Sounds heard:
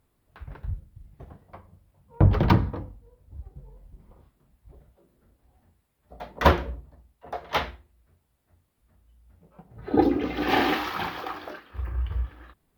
door open close, footsteps, toilet flushing